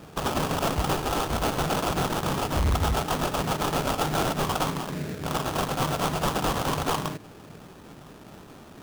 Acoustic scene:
restroom